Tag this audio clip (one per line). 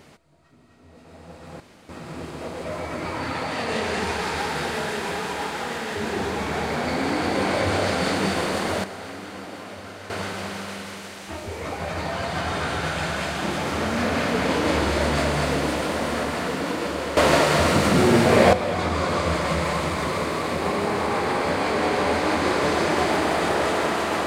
weird
futuristic
fantasy
sci
magical
strange
future
fi